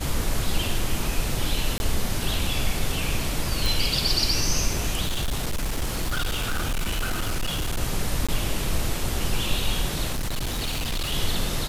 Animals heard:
American Crow, Black-throated Blue Warbler, Ovenbird, Red-eyed Vireo